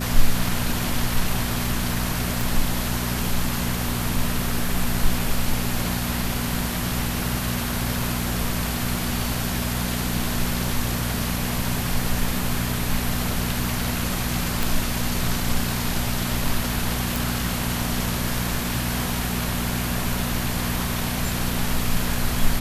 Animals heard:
White-crowned Sparrow, unidentified bird